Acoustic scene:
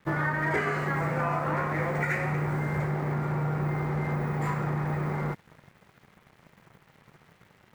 cafe